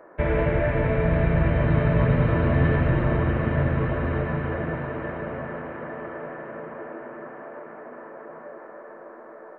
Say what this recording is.
Decay - Depressive melodic ambiant
Piano Cellos and guitar.
ambiant, atmospheric, background, cello, cinematic, dramatic, film, guitar, movie, orchestral, piano, reverb